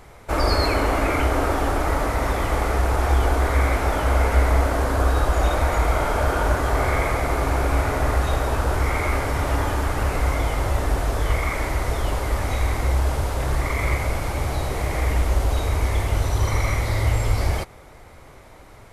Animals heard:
American Robin, Gray Catbird, Song Sparrow, unidentified bird